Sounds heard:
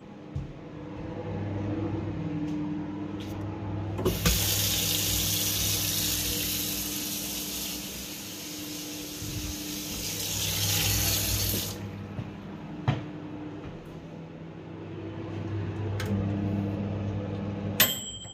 footsteps, microwave, running water